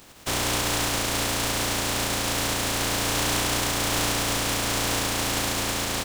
Motorcycle Engine 40km
Emulator, Zuzuki, RPM, Moto, Transportation, Engine, Motorbike-engine, motorcycle, Velocity